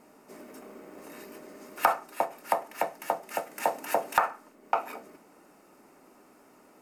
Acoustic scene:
kitchen